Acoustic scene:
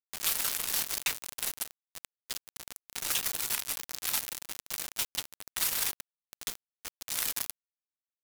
restroom